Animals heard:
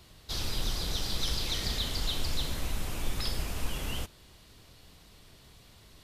Chestnut-sided Warbler, Hairy Woodpecker, Mourning Warbler, Ovenbird, Red-eyed Vireo, Scarlet Tanager